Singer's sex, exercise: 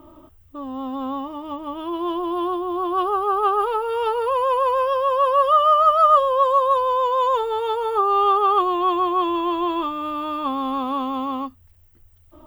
female, scales